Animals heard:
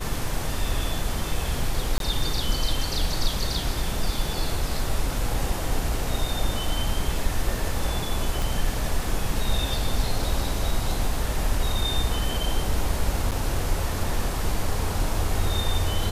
American Goldfinch, Black-capped Chickadee, Blue Jay, Ovenbird